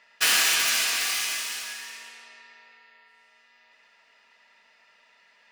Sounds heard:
hi-hat, cymbal, percussion, musical instrument, music